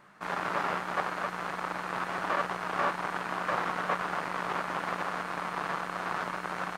EMI from my desktop computer recorded from Line-in from a 40-year-old Icom IC230 2-meter FM ham transceiver at 146.67 MHZ.